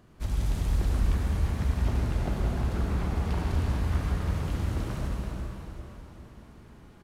The sound of an earthquake cracking open the soil.
Further samples of stones, wooden bricks, etc. recorded via Rode NT2A -> Focusrite Saffire Liquid 56.
Processed and mixed in Ableton Live 9.